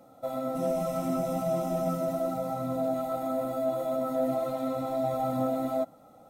Short piece of music to be played on background to show something scary.
ambience, atmosphere, dark